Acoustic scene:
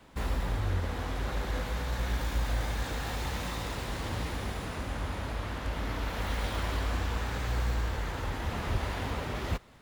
street